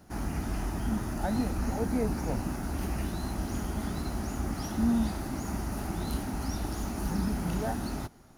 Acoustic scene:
park